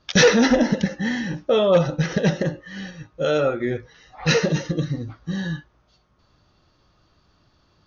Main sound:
laughter